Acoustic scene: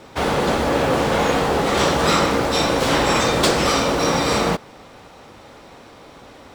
restaurant